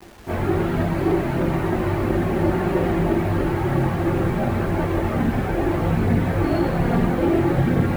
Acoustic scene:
elevator